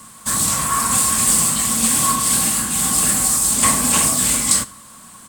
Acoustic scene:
kitchen